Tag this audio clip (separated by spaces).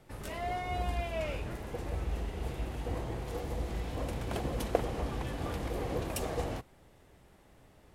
japanese japan subway field-recording tokyo seller